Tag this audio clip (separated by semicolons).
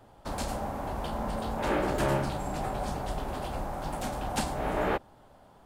city; din; keyboard; noise; office; roar; rumble; thunder; work